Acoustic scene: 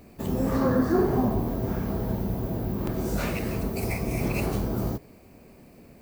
elevator